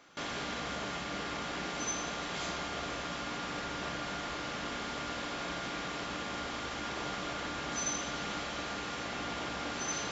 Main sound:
fan